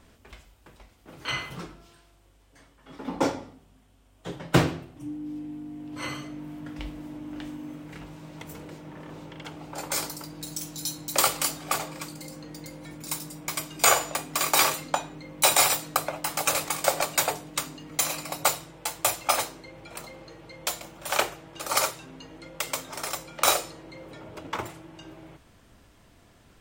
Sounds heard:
cutlery dishes, footsteps, microwave, phone ringing, wardrobe drawer open close